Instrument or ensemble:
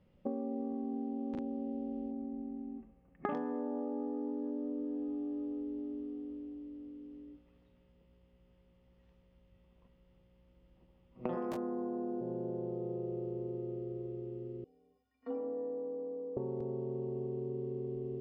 electric guitar